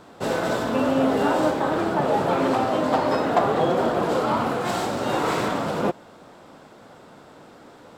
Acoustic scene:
crowded indoor